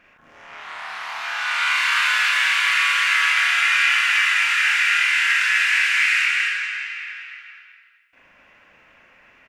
SteamPipe 1 Mechanical E3
This sample is part of the "SteamPipe Multisample 1 Mechanical" sample
pack. It is a multisample to import into your favourite samples. The
sample is a sound that in the lower frequencies could be coming from
some kind of a machine. In the higher frequencies, the sound deviates
more and more from the industrial character and becomes thinner. In the
sample pack there are 16 samples evenly spread across 5 octaves (C1
till C6). The note in the sample name (C, E or G#) does not indicate
the pitch of the sound but the key on my keyboard. The sound was
created with the SteamPipe V3 ensemble from the user library of Reaktor. After that normalising and fades were applied within Cubase SX & Wavelab.
industrial, multisample, reaktor